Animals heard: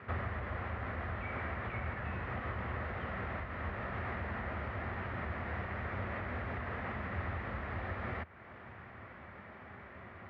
Baltimore Oriole